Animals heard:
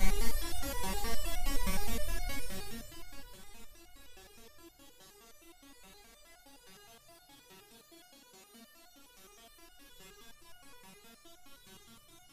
Hermit Thrush, Ovenbird, Red-eyed Vireo